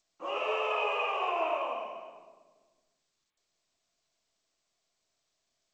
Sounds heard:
screaming, yell, human voice, shout